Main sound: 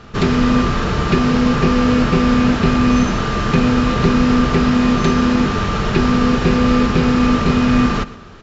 slide rail